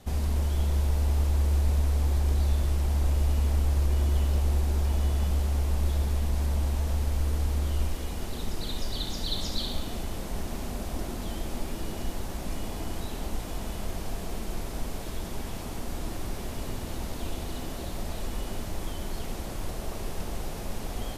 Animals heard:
Blue-headed Vireo, Ovenbird, Red-breasted Nuthatch